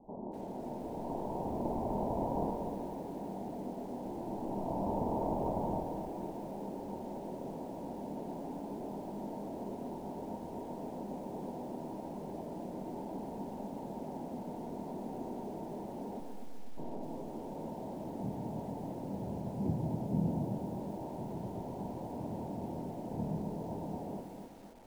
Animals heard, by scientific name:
Chorthippus biguttulus